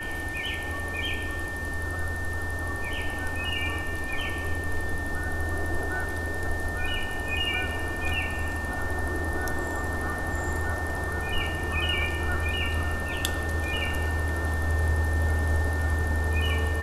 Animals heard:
American Robin, Brown Creeper, Canada Goose